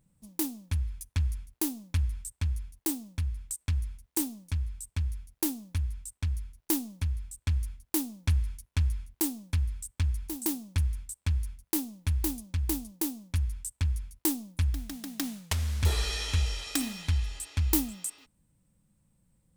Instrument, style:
drum kit, latin